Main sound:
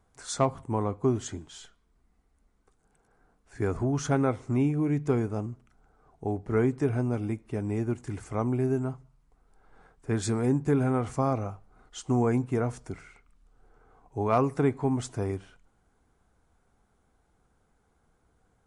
speech